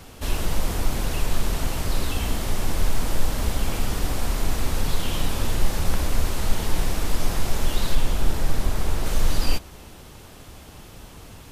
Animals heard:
Red-eyed Vireo